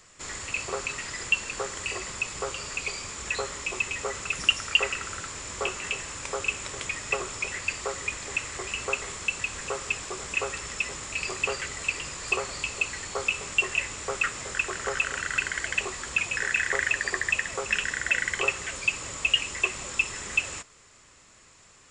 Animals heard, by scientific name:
Boana bischoffi, Boana faber, Dendropsophus minutus, Elachistocleis bicolor, Sphaenorhynchus surdus